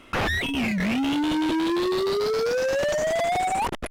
Up the slide
glitch, core, circuit-bent, rythmic-distortion, coleco, just-plain-mental, murderbreak, experimental, bending